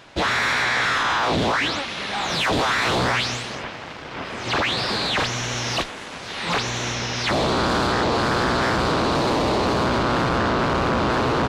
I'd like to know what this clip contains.
Radio Noise 9
Some various interference and things I received with a shortwave radio.
Interference, Noise, Radio, Radio-Static, Static